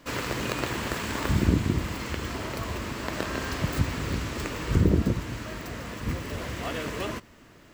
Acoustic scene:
street